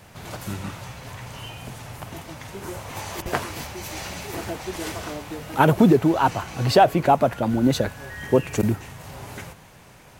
dec2016 Naiwasha Lake flower greehouse ambient Kenya
Kenya, Naiwasha Lake, flower greehouse, ambients
Africa, ambient, flower, greehouse, Kenya, Lake, Naiwasha